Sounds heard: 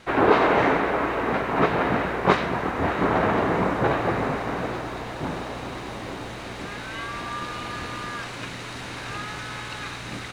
thunder, rain, thunderstorm, water